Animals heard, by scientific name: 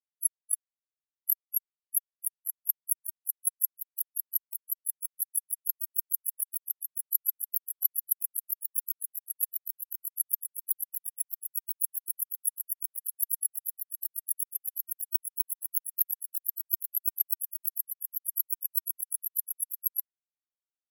Decticus verrucivorus